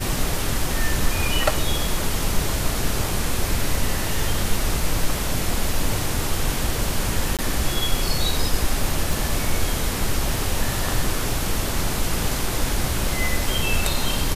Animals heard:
Hermit Thrush